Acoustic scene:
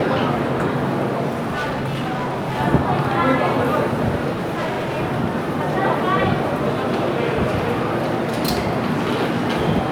subway station